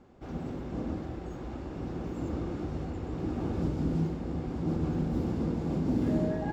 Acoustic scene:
subway